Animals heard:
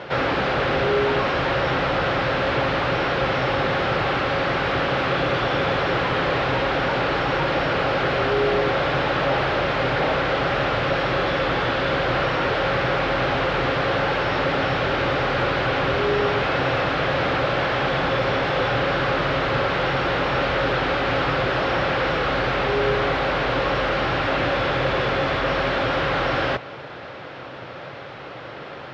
White-tipped Dove